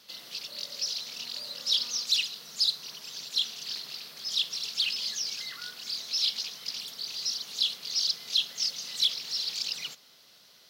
20090506.house.martins
Chirps from House Martins and House Sparrow, with one Golden Oriole singing in background. Recorded at a colony of birds on the bridge over Embalse Agrio Dam (Aznalcollar, Sierra Morena, S Spain). Sennheiser MKH60 + MKH30 into Shure FP24, Edirol R09 recorder. Decoded to mid-side stereo with free Voxengo VST plugin
ambiance, andalusia, birds, field-recording, house-martin, nature, oriole, oropendola, south-spain, spring